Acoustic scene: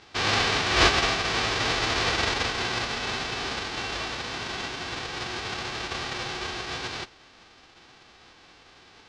street